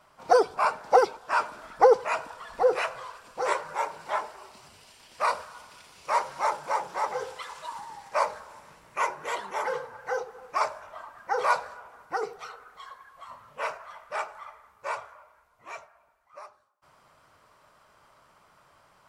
Dogs barking 3
angry, animal, bark, barking, dark, dog, dogs, growl, growling, hound, labrador, mongrel, night, pet, pitbull, rottweiler, terrier